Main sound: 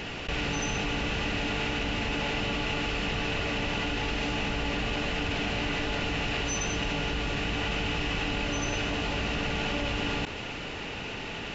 fan